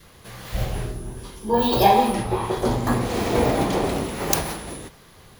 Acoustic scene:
elevator